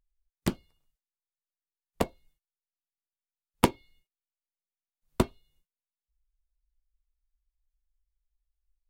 Throwing the basketball from one hand to the other, slowly.